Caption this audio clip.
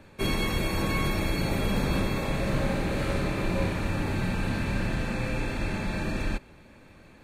Electric Train Pulls Up
A Deutsche Bahn DB electric RE (regional) train pulling up at a station (Gesundbrunnen, Berlin).
Recording binaurally using Primo EM258s into a Sony PCM A10.